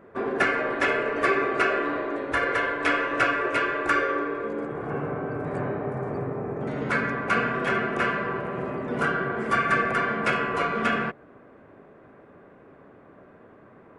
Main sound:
piano